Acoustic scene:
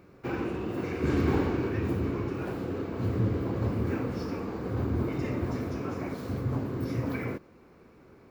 subway station